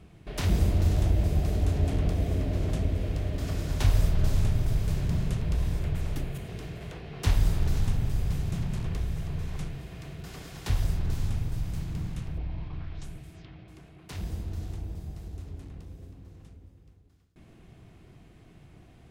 Horror Action 2
Action, Horror, Scary, Scream, Sub